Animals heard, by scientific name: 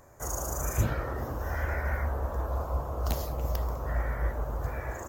Tettigonia cantans